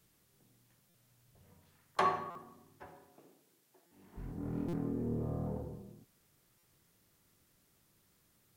Iron door opens
Sound of a iron door of a blast shelter opening.
door, metal